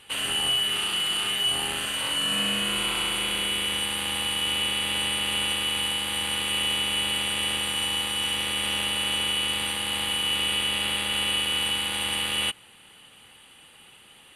Binaural Ringmod Texture from Reason Subtractor and Thor Synths mixed in Logic. 37 samples, in minor 3rds, C-1 to C8, looped in Redmatica's Keymap. Sample root notes embedded in sample data.
Binaural, Multisample, Ringmod, Synth, Texture